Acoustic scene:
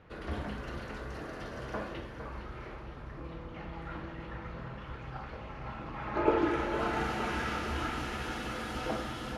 restroom